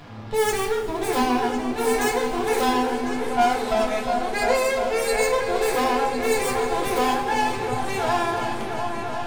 A whistle of a song i want to find
sample, sound, pattern, Whistle